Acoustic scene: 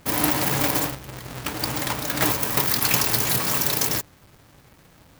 kitchen